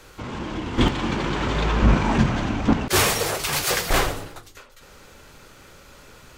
Sound of a truck grinding through some gears, then crashing.
Source audio from Cameron Johnson and SageTyrtle: